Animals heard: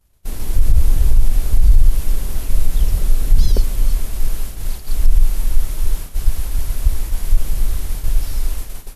Eurasian Skylark, Hawaii Amakihi, Warbling White-eye